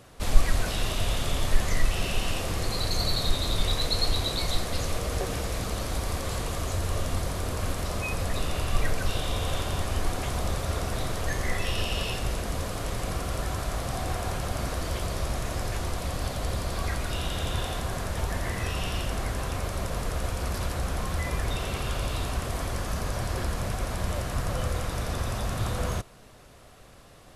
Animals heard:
Red-winged Blackbird